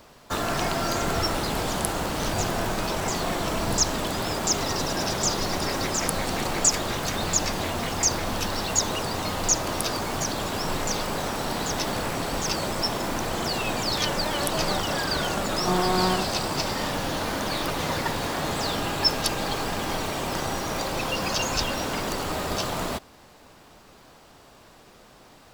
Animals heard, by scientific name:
Gryllotalpa africana